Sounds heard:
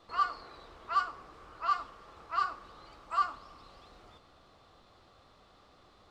crow, bird, wild animals, animal